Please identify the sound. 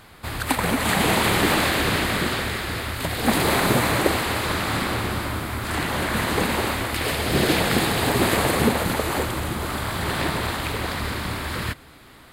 This recording was done in January 2009 at the brilliant beach of Skallingen, at the Esperance Bugt near Esbjerg / Denmark, which has been formed through the ocean´s depositings of sand within the last 300 - 400 years.
I used my OKM microphones with the A3 adapter and an iriver ihp-120 recorder.
I took a picture of the beach, which you can see here:
sea, ocean, beach